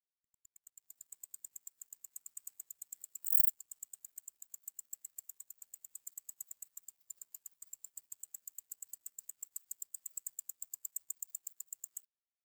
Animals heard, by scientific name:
Decticus albifrons